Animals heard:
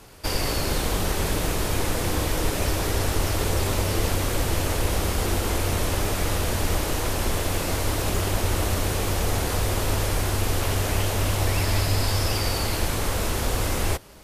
Orange-crowned Warbler